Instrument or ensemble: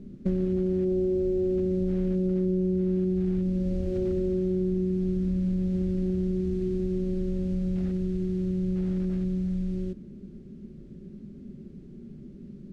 grand piano